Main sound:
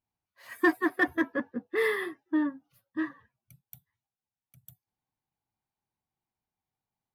laughter